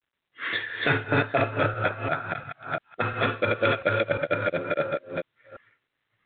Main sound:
laughter